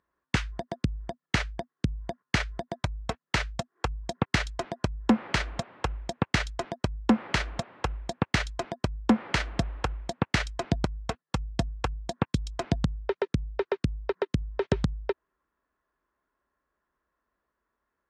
Easy Electronic Beat 1
A simple beat.
Beat, Easy, Low-Key